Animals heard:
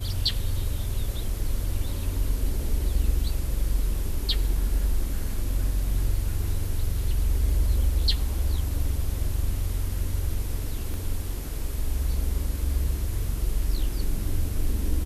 Eurasian Skylark, Japanese Bush Warbler